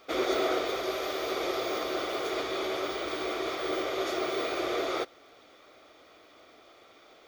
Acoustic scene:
bus